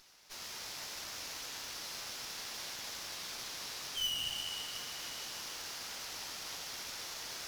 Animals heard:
Hermit Thrush